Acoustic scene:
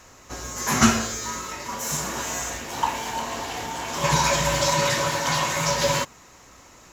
restroom